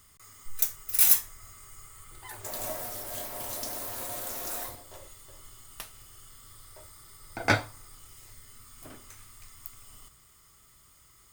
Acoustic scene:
kitchen